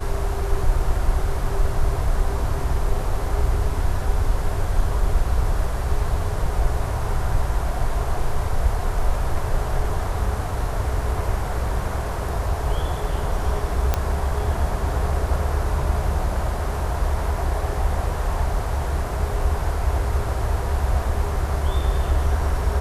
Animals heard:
Eastern Towhee